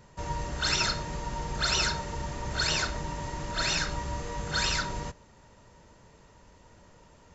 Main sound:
slide rail